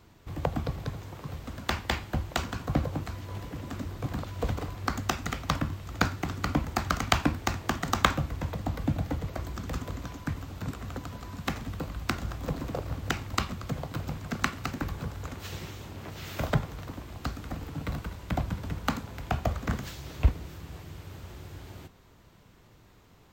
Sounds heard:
keyboard typing